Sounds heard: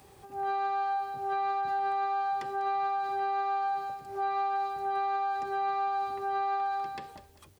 organ, keyboard (musical), musical instrument, music